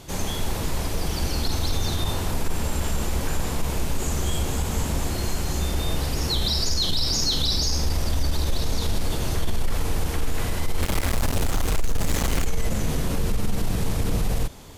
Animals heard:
Black-and-white Warbler, Black-capped Chickadee, Blue Jay, Chestnut-sided Warbler, Common Yellowthroat